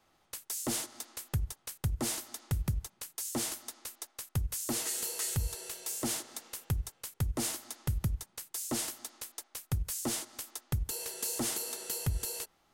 CrashBreak2Rideout
Lead, dvizion, Drums, Dream, Heavy, Vocals, 179BPM, DrumAndBass, DrumNBass, Rythem, Fast, DnB, Melodic, Pad, Vocal, Drum, Loop, Bass, Synth, Beat